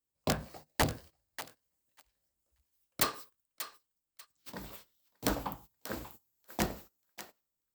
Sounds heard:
footsteps, light switch